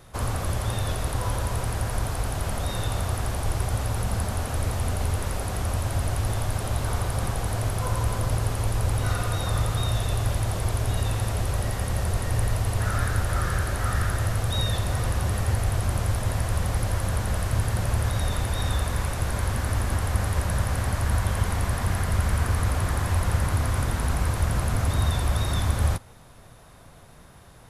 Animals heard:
American Crow, Blue Jay, Canada Goose